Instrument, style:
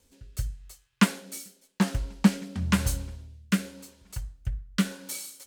drum kit, soul